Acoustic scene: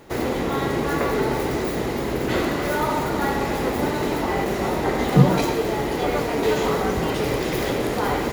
subway station